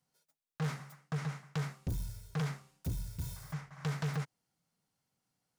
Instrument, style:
drum kit, neworleans